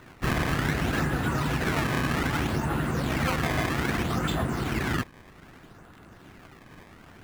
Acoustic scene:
subway